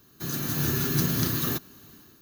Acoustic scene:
restroom